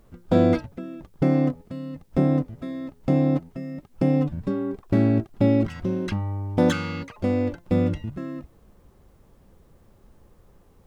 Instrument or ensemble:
acoustic guitar